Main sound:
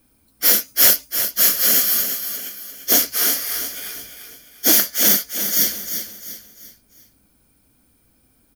sniff